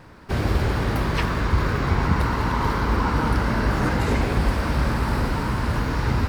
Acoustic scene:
street